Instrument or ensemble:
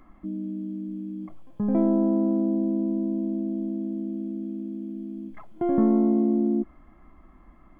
electric guitar